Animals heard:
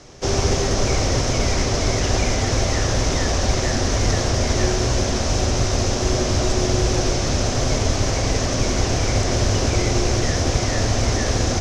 Northern Cardinal